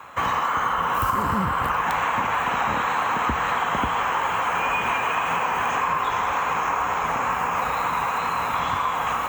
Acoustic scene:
park